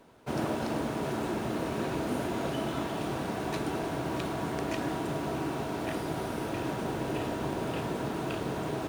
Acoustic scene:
park